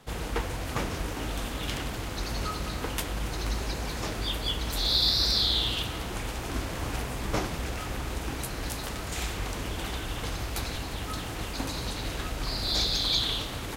Rain in the Backyard
Same backyard, same equipment (Sony TCD-D8, AT 822 microphone and Prefer preamp) then the "Morning has broken track", this time with rain.